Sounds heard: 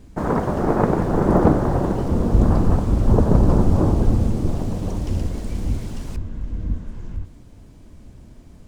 thunder, thunderstorm